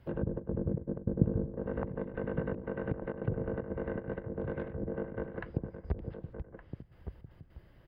Recording of a steam iron in use